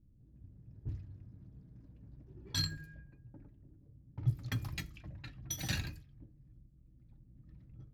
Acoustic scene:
kitchen